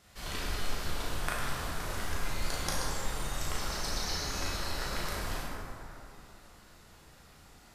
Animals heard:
Black-throated Blue Warbler, Blackburnian Warbler, Eastern Wood pewee, Ovenbird, Pine Warbler